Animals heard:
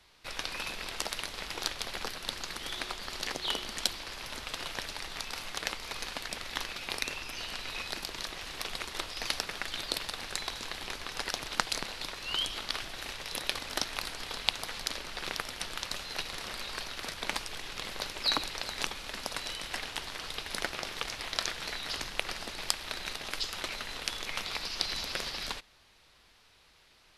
Iiwi, Red-billed Leiothrix